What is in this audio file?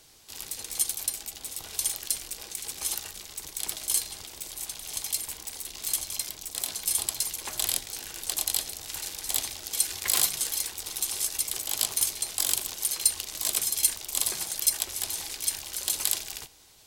bicycle peddle fast wheel spin clicky something in spokes
bicycle, clicky, fast, peddle, spin, spokes, wheel